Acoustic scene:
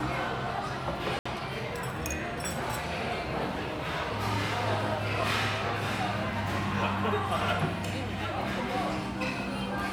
restaurant